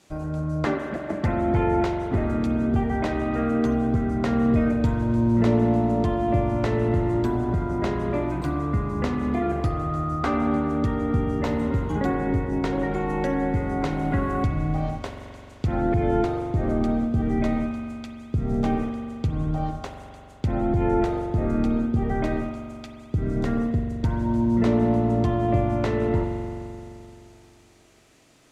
Summer Sound (fixed track 57)
Track: 57/100
Genre: Lo-Fi
Fixed track, too much bass from previous.
backgroun-music, bass, lo-fi, synth